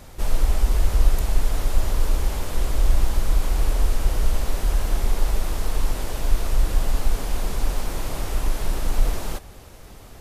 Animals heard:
Golden-crowned Kinglet